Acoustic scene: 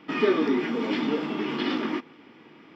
park